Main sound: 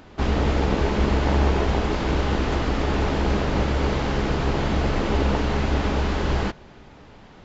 fan